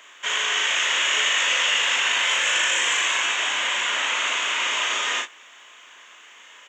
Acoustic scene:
street